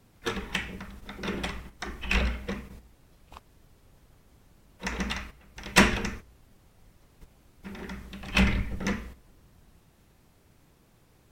This sound is recorded by Philips GoGear Raga player.
There is unlocking door by middle big key.